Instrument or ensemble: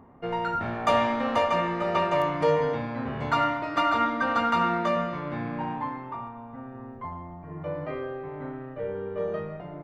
solo piano